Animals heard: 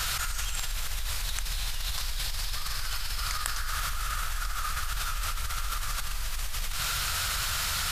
American Crow, Blackburnian Warbler, Ovenbird, Pine Warbler, Red-eyed Vireo